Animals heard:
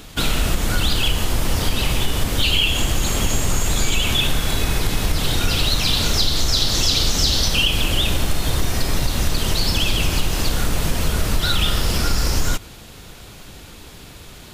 American Crow, Black-and-white Warbler, Black-throated Blue Warbler, Hermit Thrush, Ovenbird, Red-eyed Vireo